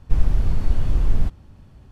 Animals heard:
Black-throated Green Warbler, Red-eyed Vireo